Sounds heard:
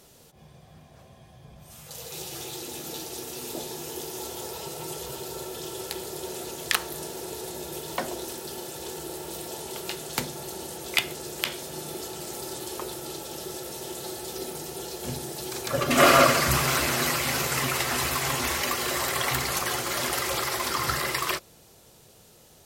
running water, toilet flushing